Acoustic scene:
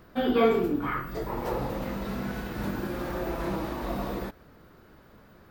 elevator